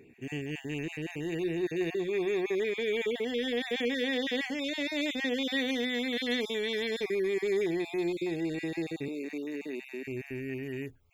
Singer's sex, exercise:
male, scales